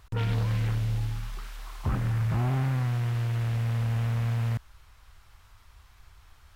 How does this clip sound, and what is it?
res out 11
In the pack increasing sequence number corresponds to increasing overall feedback gain.
computer-generated, chaos, automaton, feedback-system, neural-oscillator, synth